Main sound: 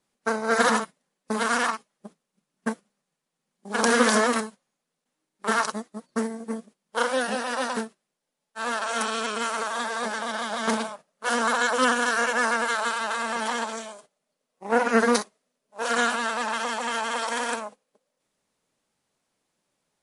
insect buzz